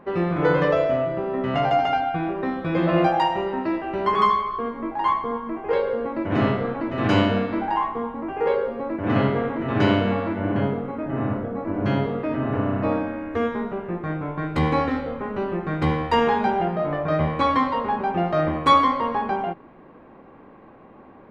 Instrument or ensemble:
solo piano